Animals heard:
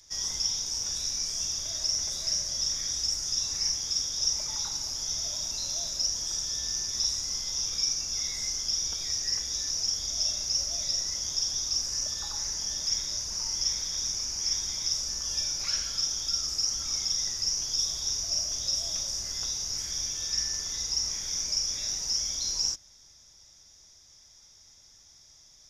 Ash-throated Gnateater, Black-tailed Trogon, Collared Trogon, Gray Antbird, Hauxwell's Thrush, Plumbeous Pigeon, Purple-throated Fruitcrow, Russet-backed Oropendola